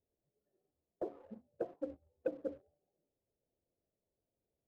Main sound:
cough